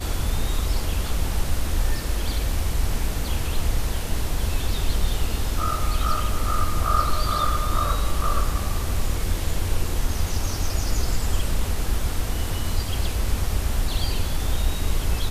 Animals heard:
Common Raven, Eastern Wood pewee, Northern Parula, Red-eyed Vireo